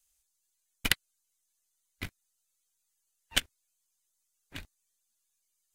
Plastic CD case opening and closing
This is merely the sound of a CD case opening and closing (if anyone is interested, it was the CD for the ending theme of the Cross Ange anime, sung by Eri Kitamura, though that doesn't change the sound...)
This kind of snapping sound can also be used for little things opening and closing. I used this sound for a medicine cabinet sound at one point.